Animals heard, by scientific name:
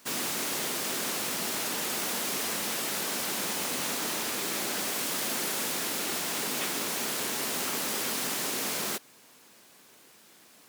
Chorthippus eisentrauti